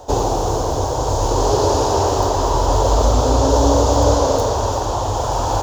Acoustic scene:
street